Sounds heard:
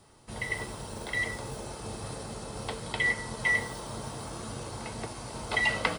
microwave